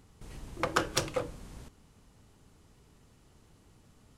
deck noise
Sounds like a button is being pressed. I forgot what this is a recording of.
analog, button, cassette, deck, record, tape, wooden